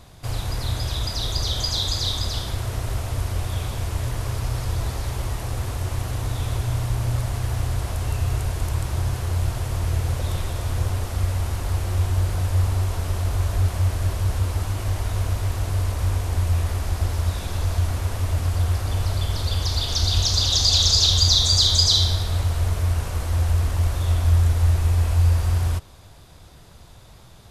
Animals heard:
Ovenbird